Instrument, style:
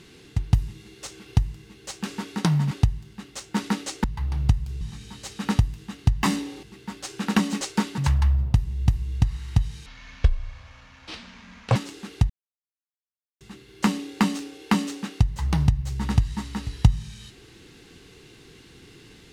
drum kit, jazz